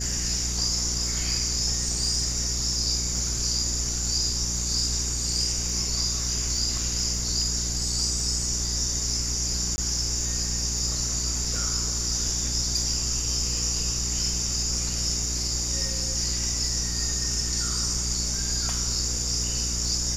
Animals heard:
Black-faced Antthrush, Buff-breasted Wren, Cinereous Tinamou, Ruddy Quail-Dove, unidentified bird